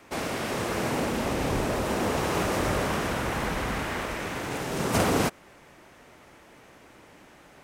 Felixstowe beach waves close shotgun 3min stereo reverb
A longer recording of waves breaking on Felixstowe Beach in Suffolk, England. Recorded using a mono shotgun mic, external pre-amp and Zoom H4. Recorded close to the water to try and capture the spray from the waves. Wind shield was used but a little bit of wind exists on the recording with a HPF used to minimise rumble. A little bit of stereo reverb has been added to give a bit of width to the mono recording.
Beach, England, Felixstowe, Field-Recording, nature, north-sea, Ocean, Sea, spray, Stereo, Suffolk, Summer, Water, Waves, wind